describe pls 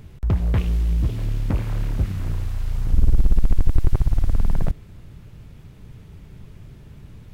res out 04
In the pack increasing sequence number corresponds to increasing overall feedback gain.
computer-generated, feedback-system, neural-oscillator, synth